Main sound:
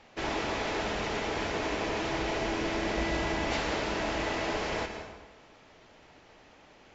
fan